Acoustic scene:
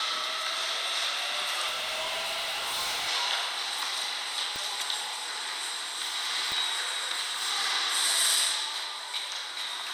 subway station